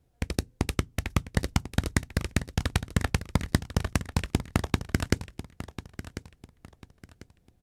Humano batendo punhos em peito com intuito de parecer galope de cavalo. Captado
com microfone condensador cardioide em estúdio.
Gravado para a disciplina de Captação e Edição de Áudio do curso Rádio, TV e Internet, Universidade Anhembi Morumbi. São Paulo-SP. Brasil.
animal, cavalo, natureza, galope, trote